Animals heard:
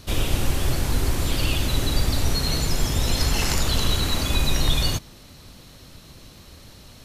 Eastern Wood pewee, Red-eyed Vireo, Winter Wren